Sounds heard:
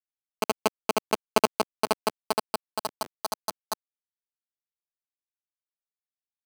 telephone, alarm